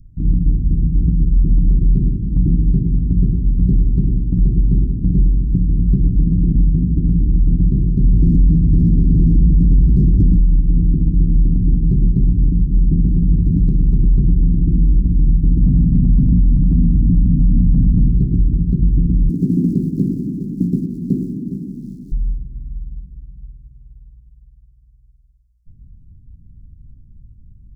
Taiko Drums
A classic Taiko Drum Rhythm.
Clip, Drums, Sound, Taiko